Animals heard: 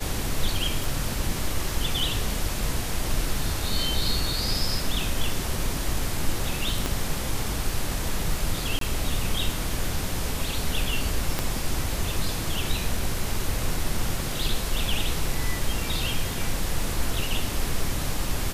Black-throated Blue Warbler, Hermit Thrush, Red-eyed Vireo